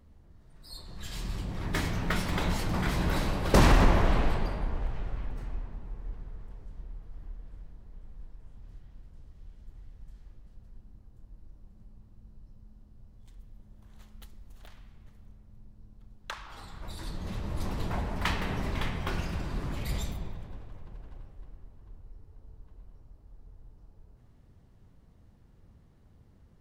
Slamming shut and opening a huge metal warehouse door on rollers. Metal on metal sounds, with huge boom at the end.
Sound Devices 722
Behringer ECM 800
door, field-recording, metal, open, phoenix, shut, slam, urban, warehouse